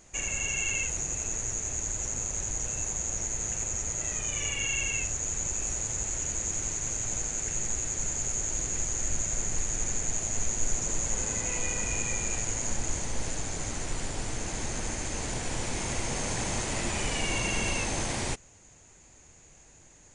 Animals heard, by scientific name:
Physalaemus albonotatus